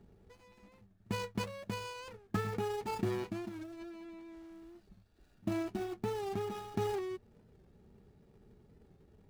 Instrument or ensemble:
acoustic guitar